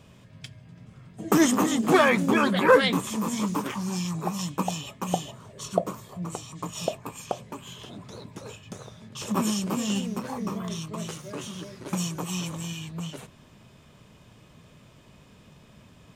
several guns firing
me and a friend making gun sounds with our mouths.